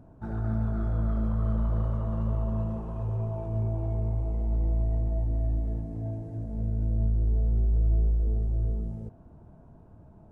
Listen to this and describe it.
relaxation music #18
Relaxation Music for multiple purposes created by using a synthesizer and recorded with Magix studio.
harp, relaxing, relaxation, meditative, simple, meditation